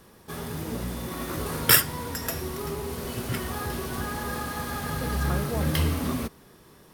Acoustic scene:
restaurant